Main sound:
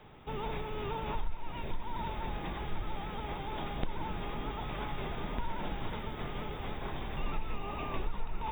mosquito